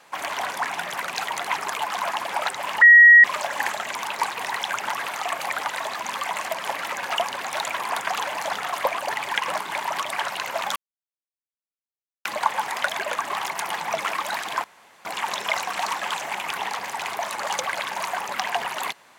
Noise of a water stream. Primo EM172 capsules into FEL Microphone Amplifier BMA2, PCM-M10 recorder. Recorded near Villareal de San Carlos (Caceres, Spain)
river, field-recording, creek, stream, water, flowing, nature, brook, babbling